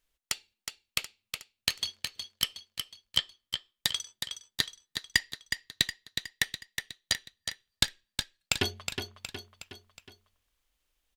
Sound of breaking porcelain.
broke, porcelain